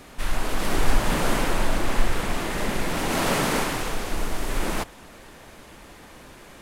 Recorded at a beach in Santa Marta, Colombia